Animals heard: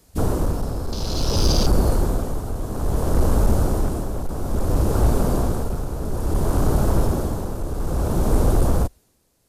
Orange-crowned Warbler